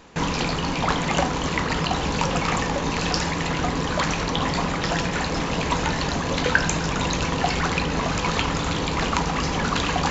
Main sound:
pump